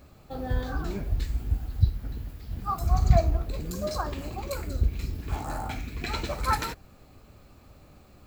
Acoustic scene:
park